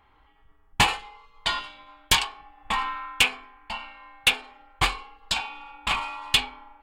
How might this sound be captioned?
Contact mic attached to an empty keg, and my son banging it with a stick